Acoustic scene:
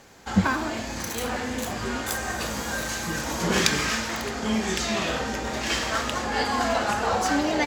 cafe